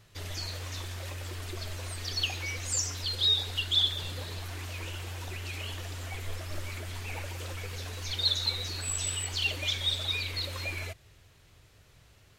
Birds singing at stream
Beautiful forest ambient: birds are singing and a stream flows
nature, ambience, birdsong, water, spring, forest, ambient, birds, field-recording, stream